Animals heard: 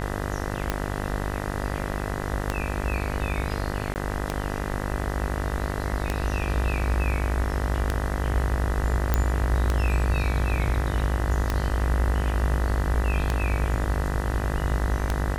Eastern Kingbird, Tufted Titmouse